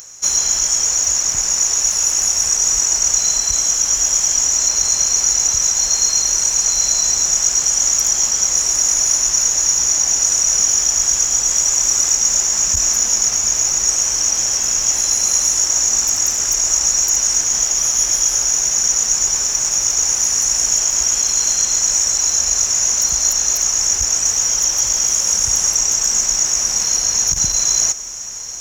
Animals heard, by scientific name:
Ducetia japonica